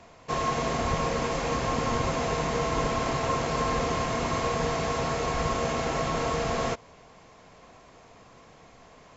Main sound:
fan